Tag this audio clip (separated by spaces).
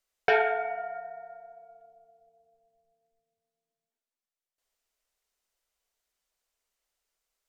temple metal chinese percussion drum steel clang gong ring bell metallic hit ting iron percussive